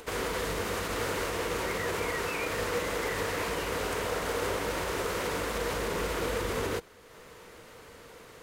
Distant thunder recorded with a Rode Stereo Videomic